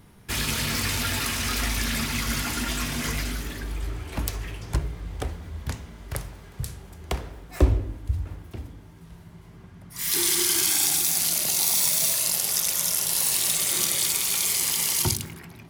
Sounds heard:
footsteps, running water, toilet flushing